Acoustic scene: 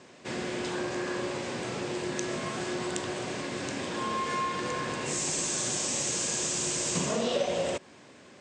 subway station